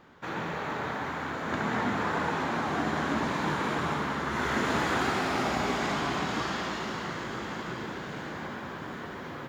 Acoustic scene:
street